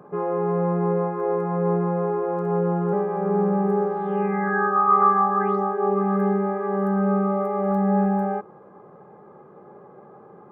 1.This sample is part of the "Padrones" sample pack. 2 minutes of pure ambient droning soundscape. This padrone is a bit more drone like than the other ones. Slow evolving melodies.